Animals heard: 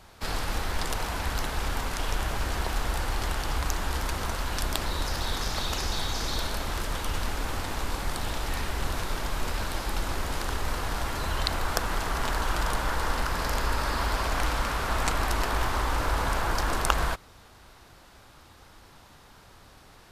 Ovenbird, Pine Warbler